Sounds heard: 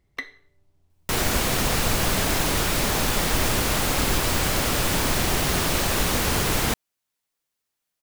bowed string instrument, musical instrument, music